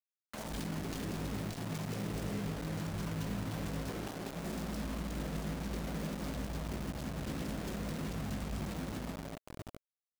Sounds For Earthquakes - Wood and Deep Plastic
I'm shaking my floor-tom. Recorded with Edirol R-1 & Sennheiser ME66.
shaking, movement, wood, waggle, shaked, deep, suspense, plastic, collapsing, noise, rumble, rattle, stirred, collapse, moving, falling, tom, earth, rattling, earthquake, stutter